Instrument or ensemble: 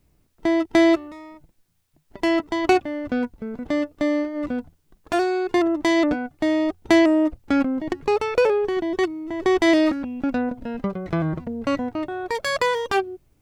acoustic guitar